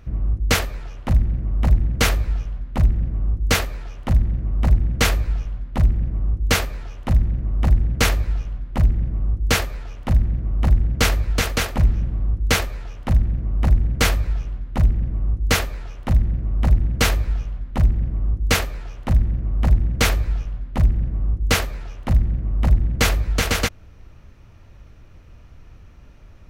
Area 51 Alien Drum Loop Bpm 80 - Nova Sound
51, 80, Alien, Area, Bpm, Dance, Drum, EDM, FX, House, Kick, Loop, Nova, NovaSound, Propellerheads, Sound, Space